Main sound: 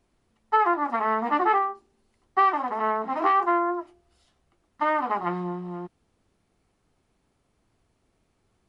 trumpet